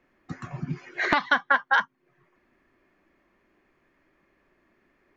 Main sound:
laughter